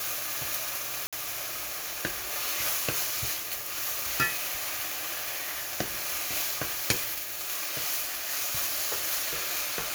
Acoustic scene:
kitchen